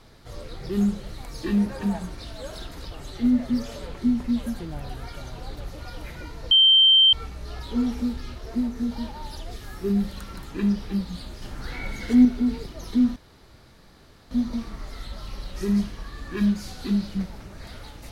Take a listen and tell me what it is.
Calao Terrestre 01
Song of two males of Southern Ground Hornbill (Calao terrestre, scientific name: Bucorvus leadbeateri) and ambient sounds of the zoo.
animals, Barcelona, birds, calao, field-recording, Spain, Zoo, ZooSonor